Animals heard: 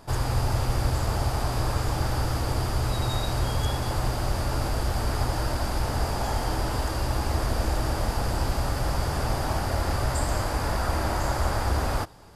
Black-capped Chickadee, unidentified bird